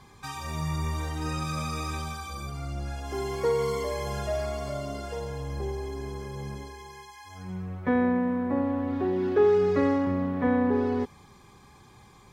Hope springs
Uplifting melody piano and organ blend through Audacity. Ideal for romantic or reflective interlude
Background, Cinema, Creative, Film, Free, Interlude, Romantic, short